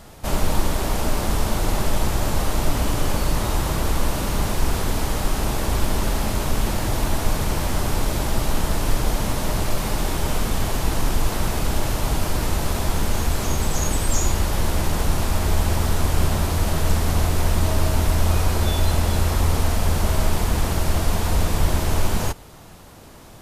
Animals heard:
Blackburnian Warbler, Hermit Thrush